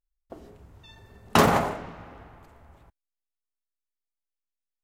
banging echoing 2-b
Recorded in an abandoned factory in Dublin.
noise, industrial